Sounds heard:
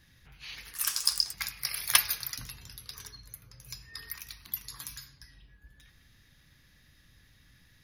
keychain